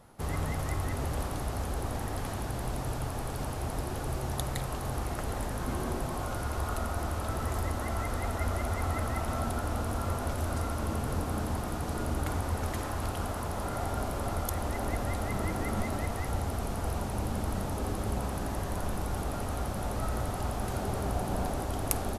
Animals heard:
Canada Goose, White-breasted Nuthatch